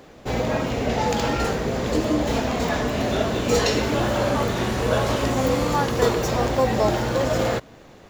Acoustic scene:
crowded indoor